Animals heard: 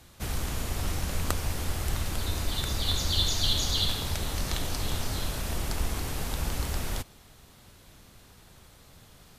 Brown Creeper, Ovenbird